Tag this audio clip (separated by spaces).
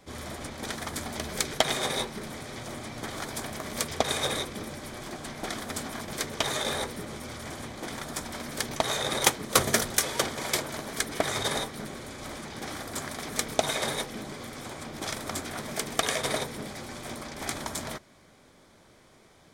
photocopier copies office